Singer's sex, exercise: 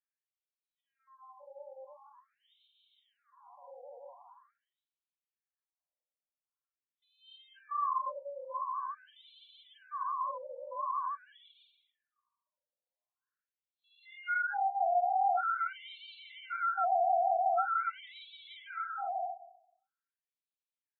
female, long tones